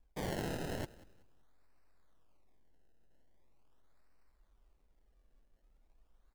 airpipe swoosh 02
sound of pipe swooshed